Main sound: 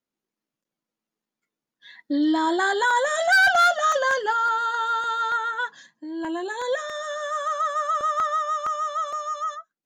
sigh